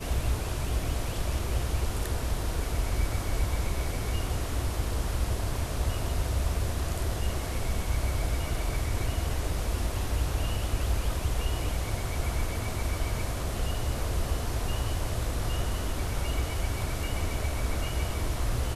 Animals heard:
White-breasted Nuthatch